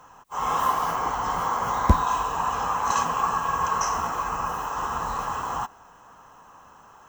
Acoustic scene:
park